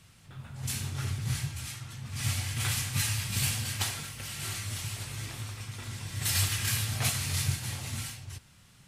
recording of a shopping cart/wagon(?)